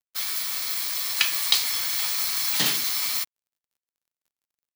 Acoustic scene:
restroom